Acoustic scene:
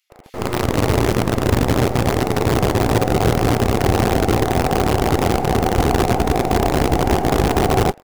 subway